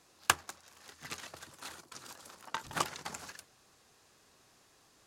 Wood panel board debris heap scramble dump various
Part of a series of sounds. I'm breaking up a rotten old piece of fencing in my back garden and thought I'd share the resulting sounds with the world!
Wood, scramble, board, panel, heap, debris, dump, various